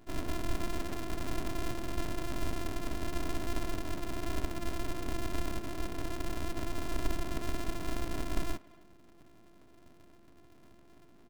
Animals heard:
American Crow, Ovenbird, Red-eyed Vireo, Winter Wren